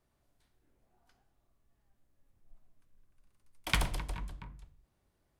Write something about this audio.
this is E203's door closing